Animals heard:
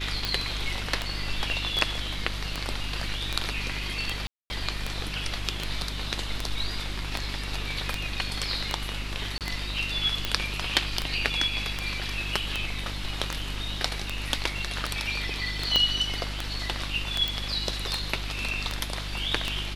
Iiwi